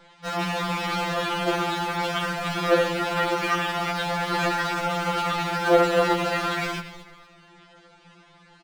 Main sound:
pump